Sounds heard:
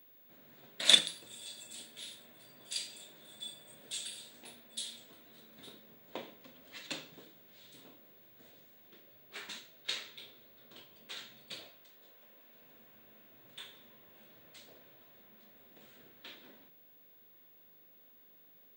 door open close, footsteps, keychain